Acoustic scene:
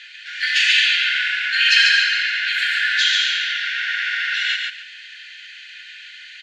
subway station